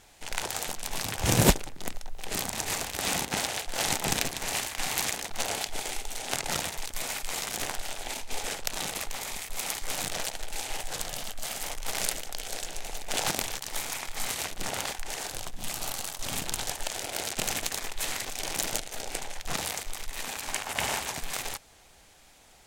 Plastic bag 2. Recorded with Behringer C4 and Focusrite Scarlett 2i2.